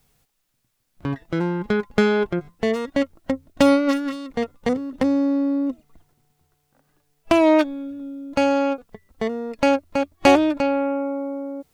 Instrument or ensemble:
acoustic guitar